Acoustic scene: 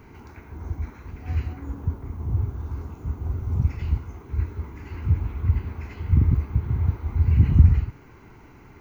park